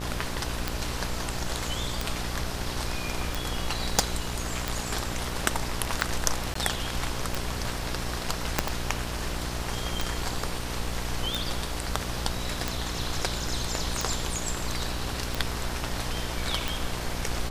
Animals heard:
Blackburnian Warbler, Blue-headed Vireo, Hermit Thrush, Ovenbird